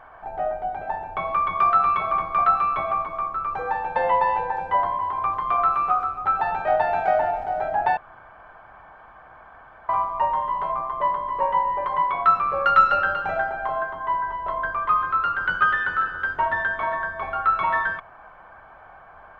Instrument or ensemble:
solo piano